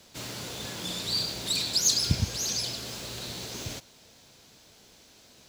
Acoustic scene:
park